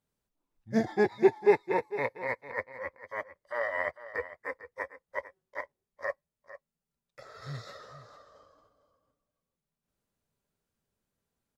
low laugh
low male laugh